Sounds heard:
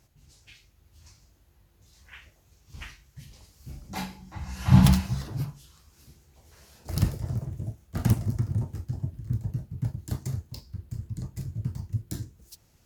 footsteps, keyboard typing